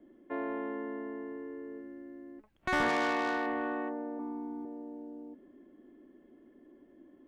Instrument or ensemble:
electric guitar